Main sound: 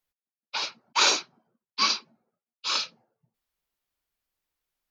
sniff